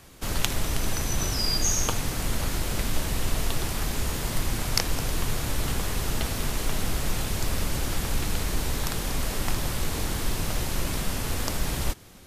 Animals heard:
Black-throated Green Warbler